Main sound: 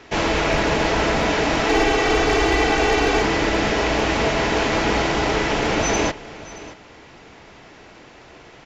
fan